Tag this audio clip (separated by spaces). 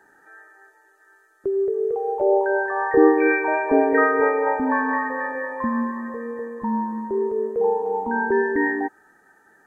atmospheric fairytale synth